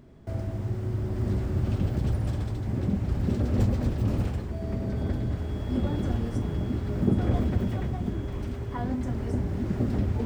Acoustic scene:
bus